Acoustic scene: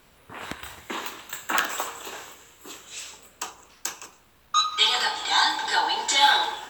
elevator